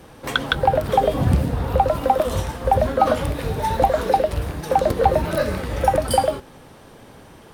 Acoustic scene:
crowded indoor